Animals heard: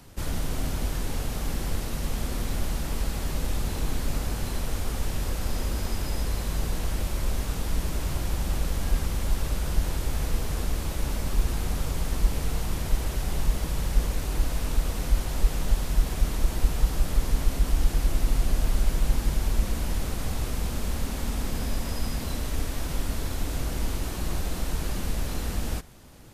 Black-throated Green Warbler